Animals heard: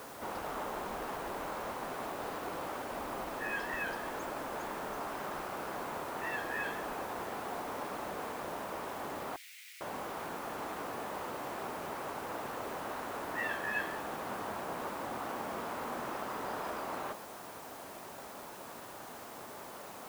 Blue Jay, Yellow-rumped Warbler